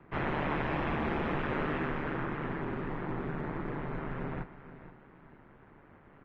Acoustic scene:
street